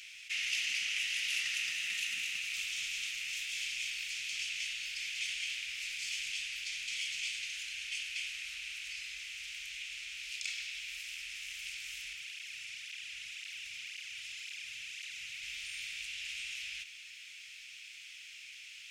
train-by2
Street noise of Coolidge Corner with a T train passing by.Recorded using 2 omni's spaced 1 foot apart.